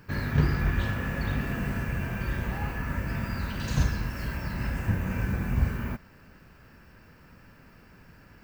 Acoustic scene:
residential area